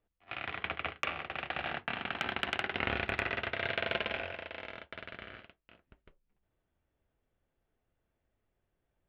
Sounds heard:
squeak